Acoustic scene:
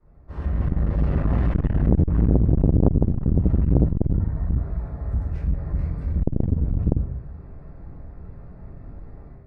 residential area